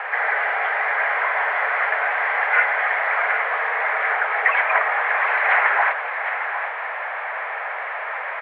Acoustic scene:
kitchen